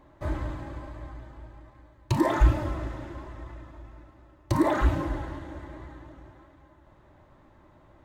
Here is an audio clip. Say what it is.
hiccups of a dinosaur x26Li2f
For it is today impossible to record the hiccup of a dinosaur, I tried to rebuild a sound that might be similar. You will decide if I was successful.